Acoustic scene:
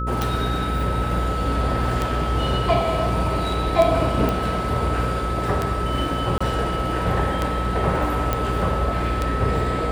subway station